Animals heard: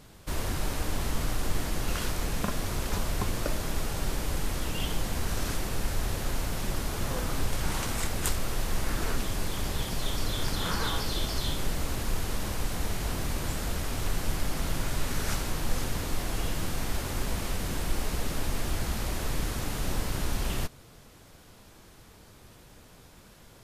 Ovenbird